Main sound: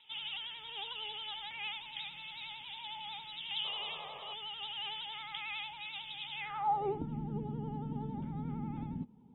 mosquito